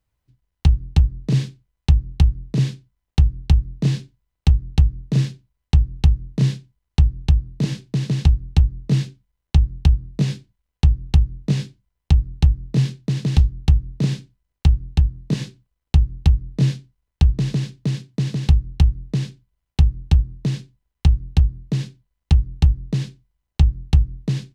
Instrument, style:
drum kit, rock